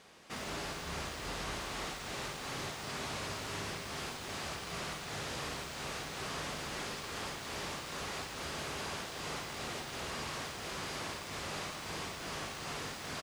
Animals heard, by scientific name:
Ctenodecticus major